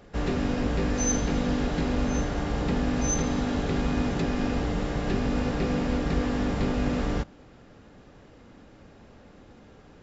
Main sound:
slide rail